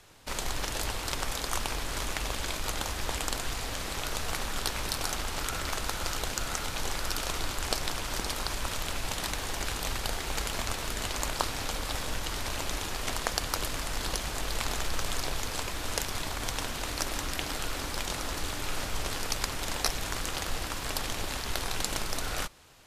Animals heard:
American Crow